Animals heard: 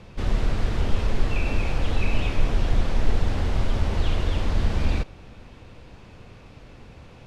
American Robin, Blue-headed Vireo, Ovenbird